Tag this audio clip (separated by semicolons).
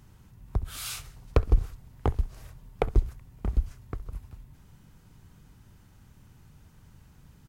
shoes; tile; floor; tennis; walking; male; footsteps